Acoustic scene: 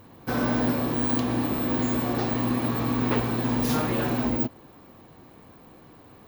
cafe